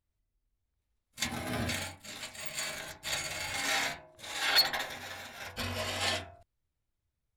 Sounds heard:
screech